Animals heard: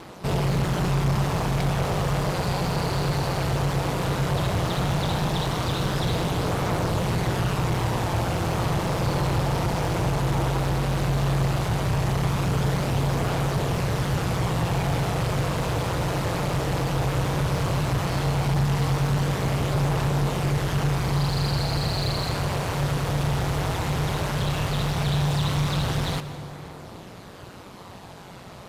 Black-throated Blue Warbler, Ovenbird, Pine Warbler